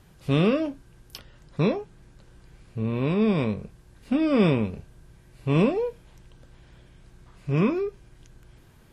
hmmm question 2
A man saying "hmm?" a few different ways
man, hm, question, hmmm, hmm, male